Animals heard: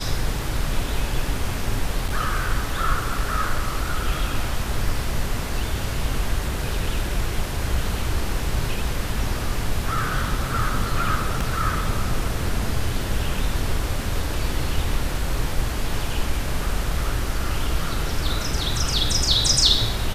American Crow, Ovenbird